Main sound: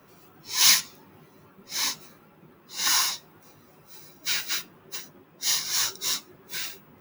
sniff